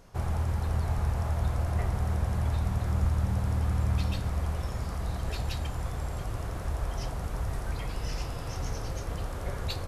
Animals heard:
Red-winged Blackbird